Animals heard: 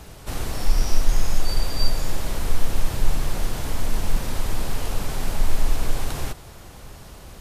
Black-throated Green Warbler